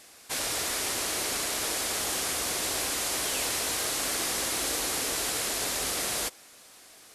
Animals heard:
Veery